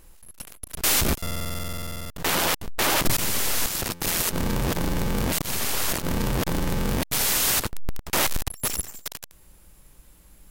Raw import of a non-audio binary file made with Audacity in Ubuntu Studio
binary, computer, data, digital, distortion, electronic, extreme, file, glitch, glitches, glitchy, harsh, loud, noise, random, raw